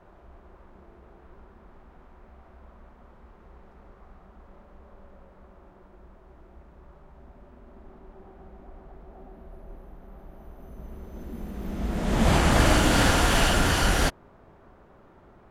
highspeed train passing
A track for all you trainspotters! An ICE fasttrain passing Montabaur / Germany station with quiete a speed.
Makes a pretty spooky sound, as the train seems to come out of nowhere, especially as the tunnel exit wasn´t far from the place, where the recording was done.
Sony PCM-M10 recorder.